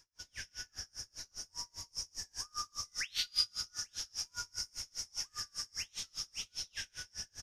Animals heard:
Dusky-throated Antshrike, Screaming Piha, White-throated Toucan